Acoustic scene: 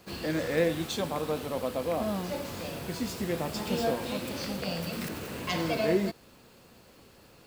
crowded indoor